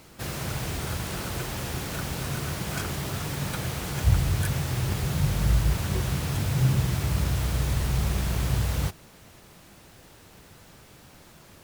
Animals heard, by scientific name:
Chorthippus binotatus